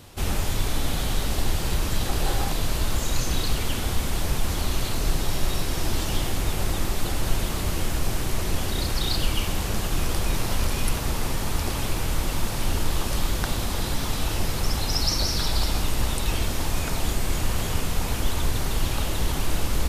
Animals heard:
Black-and-white Warbler, Black-capped Chickadee, Chestnut-sided Warbler, Mourning Warbler, Ovenbird